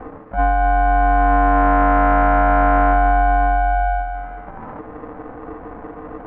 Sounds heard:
wind instrument and woodwind instrument, musical instrument, music